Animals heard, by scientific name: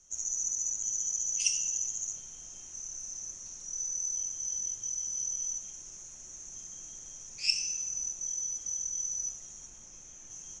Dendropsophus minutus